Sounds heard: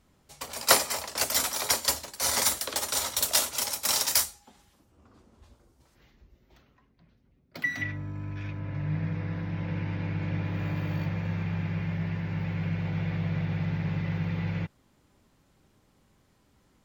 cutlery dishes, microwave